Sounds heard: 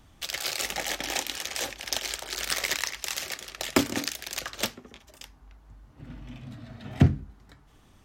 keyboard typing, wardrobe drawer open close